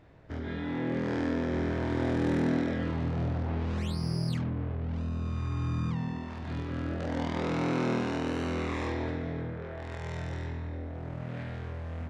Terror/Psycho Stereo Ambiance
ambiance, ambient, anxious, atmos, atmosphere, background, creepy, disturbing, fear, haunted, psycho, scary, sinister, soundscape, spooky, terrifying, terror, thrill, unsetteling